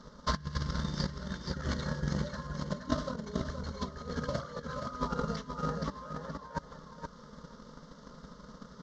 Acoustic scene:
crowded indoor